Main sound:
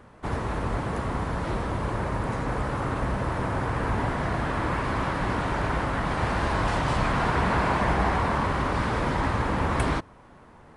siren